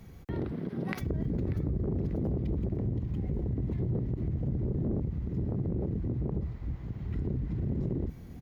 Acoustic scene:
residential area